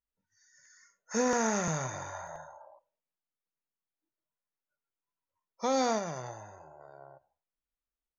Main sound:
sigh